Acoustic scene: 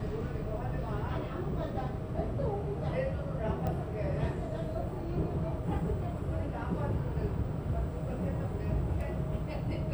subway